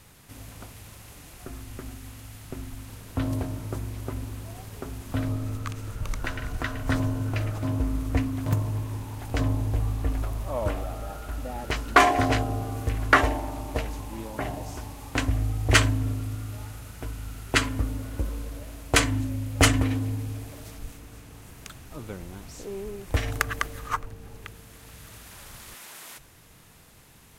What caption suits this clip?
a remix of a field recording of people in a parking lot, and sounds from percussive metal sign